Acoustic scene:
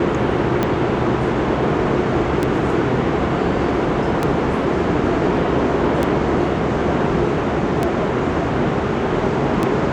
subway